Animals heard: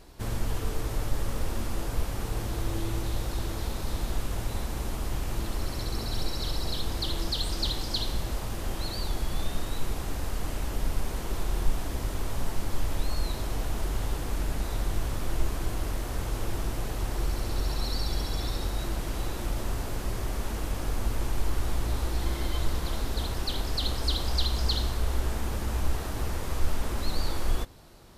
Blue Jay, Eastern Wood pewee, Ovenbird, Pine Warbler